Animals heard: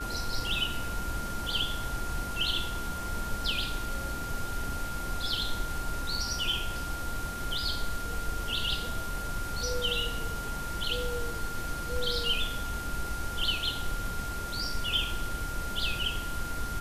Mourning Dove, Red-eyed Vireo, Yellow-rumped Warbler